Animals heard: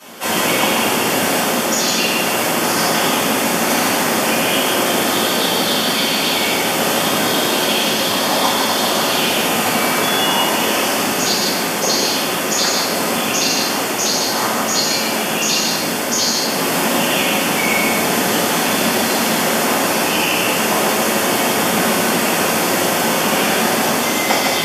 American Robin, Hermit Thrush, Least Flycatcher, Ovenbird, Red-eyed Vireo